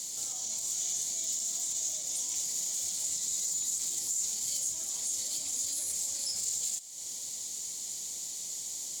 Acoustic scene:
crowded indoor